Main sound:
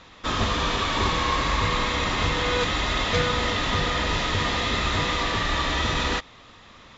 slide rail